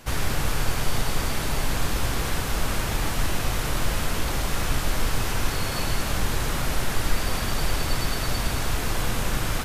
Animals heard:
Black-throated Green Warbler, Dark-eyed Junco